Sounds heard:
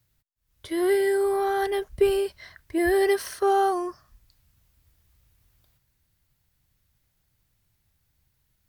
female singing, singing, human voice